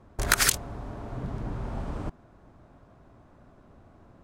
parking meter ticket coming out of machine
meter, parking, ticket